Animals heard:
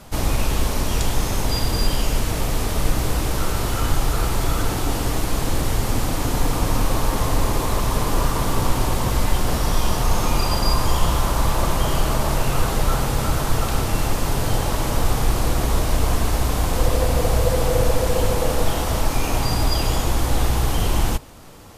American Crow, Black-throated Green Warbler, Scarlet Tanager